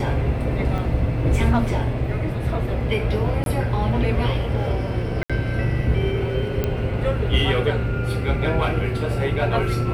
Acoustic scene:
subway